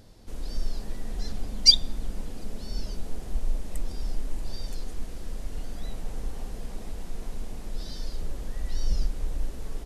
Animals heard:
Hawaii Amakihi